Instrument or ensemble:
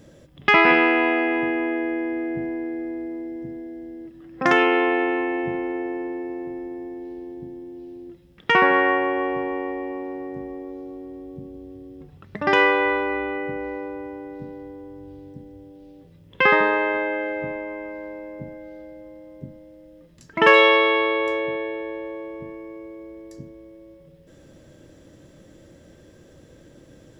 electric guitar